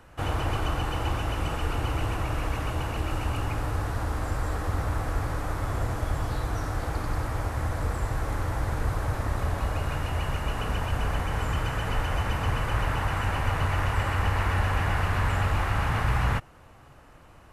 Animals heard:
Northern Flicker